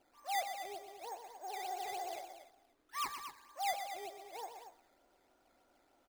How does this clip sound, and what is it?
ghost voice reduced
human, bird, voice, slowed, reduced, decelerated, delayed